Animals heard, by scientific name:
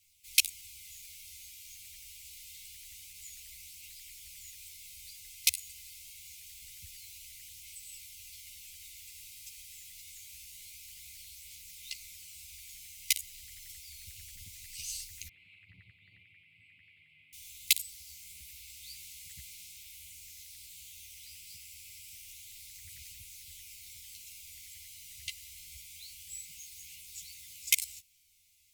Poecilimon jonicus